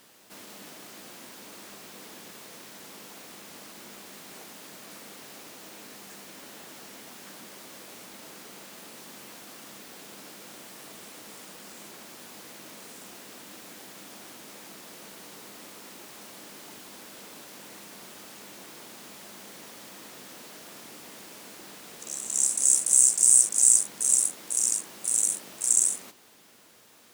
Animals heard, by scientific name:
Chorthippus mollis